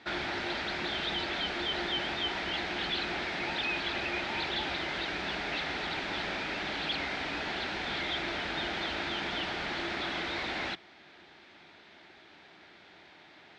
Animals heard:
Chinese Hwamei, House Finch